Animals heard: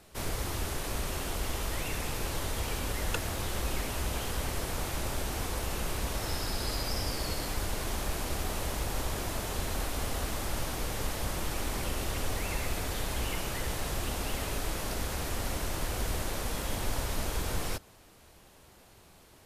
Black-headed Grosbeak, Orange-crowned Warbler